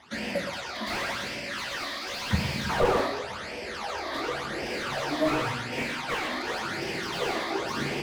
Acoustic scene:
restroom